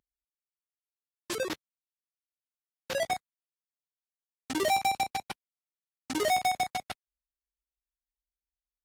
8-bit event sound effects
These are a collection of sound effects made with Famitracker that could be used to signify/emphasize certain events
8-bit, alert, chip, collect, event, game, get, item, open, retro